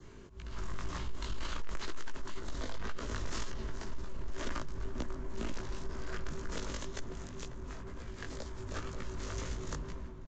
field notes, sounds of metal crashes
ambient, beating, experimentation, industrial, metal